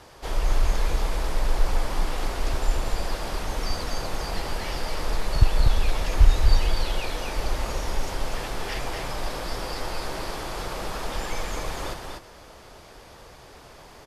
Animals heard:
Rufous-breasted Wren